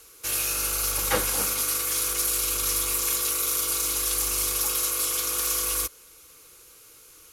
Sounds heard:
coffee machine, running water